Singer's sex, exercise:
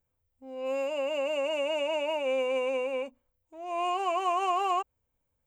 male, long tones